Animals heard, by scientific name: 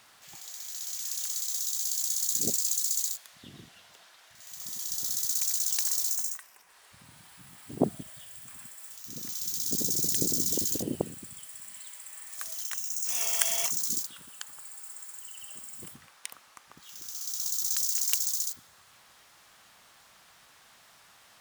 Chorthippus biguttulus